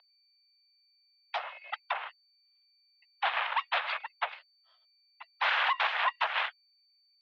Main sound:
cough